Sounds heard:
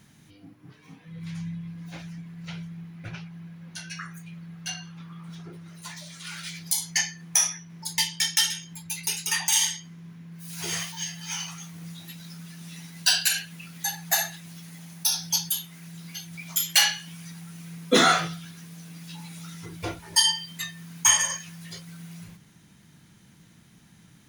cutlery dishes, footsteps, microwave, running water